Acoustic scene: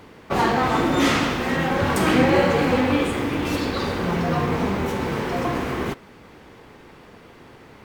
subway station